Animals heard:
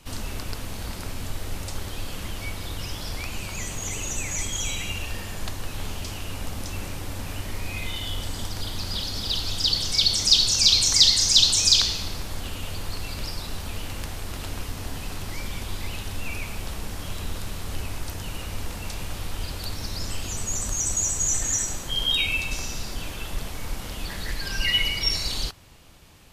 Black-and-white Warbler, Magnolia Warbler, Ovenbird, Rose-breasted Grosbeak, Wood Thrush